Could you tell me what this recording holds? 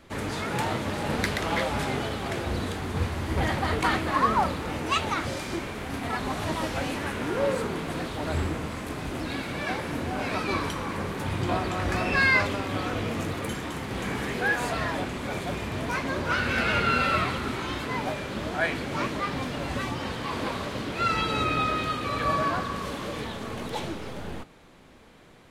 City Playground (Boxhagenerplatz, Berlin)
children, school-yard, germany, spielplatz